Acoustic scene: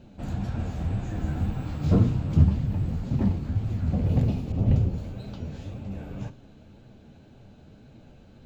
bus